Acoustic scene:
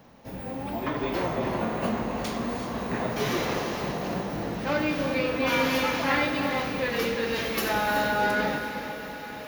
cafe